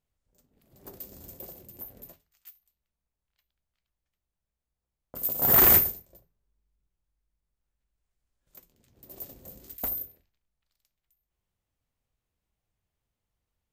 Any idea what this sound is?
Quick Chain Drops
A series of loud, fast chain drops on a linoleum floor. Most of the brightness is around 14k if you want to EQ it out. Recorded with two Kam i2's into a Zoom H4N.
chains, ow, quick, drop, bright, fast